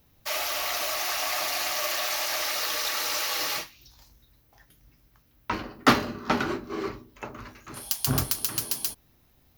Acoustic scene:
kitchen